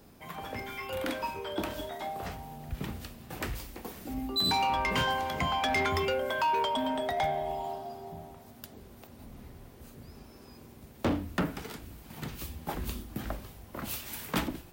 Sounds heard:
footsteps, phone ringing